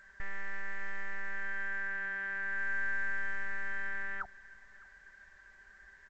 Multisamples created with subsynth using square and triangle waveform.